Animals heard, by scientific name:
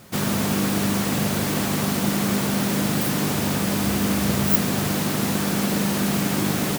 Tessellana orina